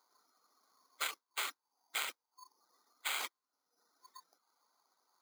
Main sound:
sniff